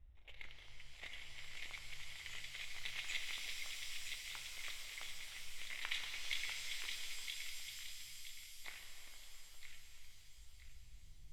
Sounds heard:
keys jangling, domestic sounds and home sounds